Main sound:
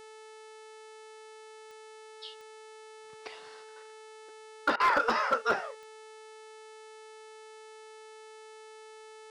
cough